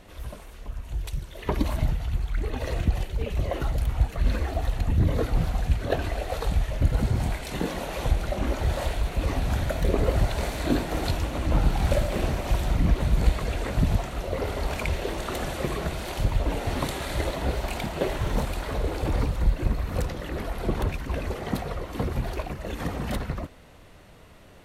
Paddle bridge
paddling under Pontoon bridge, Ireland